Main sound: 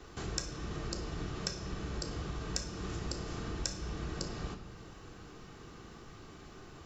valve